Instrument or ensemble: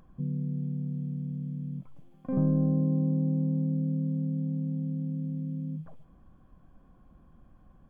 electric guitar